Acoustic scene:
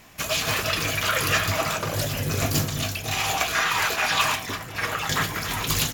kitchen